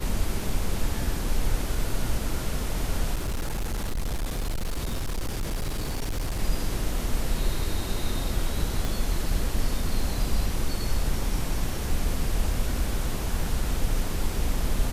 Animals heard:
Winter Wren